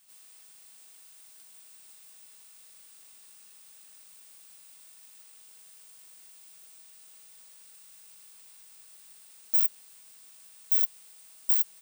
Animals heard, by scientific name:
Poecilimon veluchianus